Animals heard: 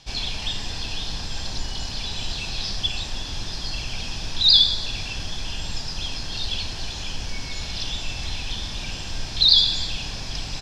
Blue-headed Vireo, Hermit Thrush, Ovenbird, Red-eyed Vireo, Unknown